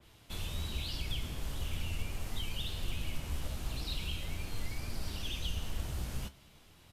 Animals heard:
Black-throated Blue Warbler, Eastern Wood pewee, Red-eyed Vireo, Tufted Titmouse